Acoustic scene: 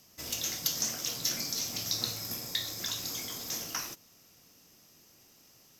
restroom